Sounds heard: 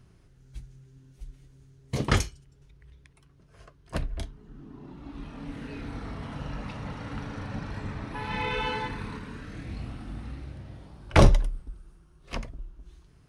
footsteps, window open close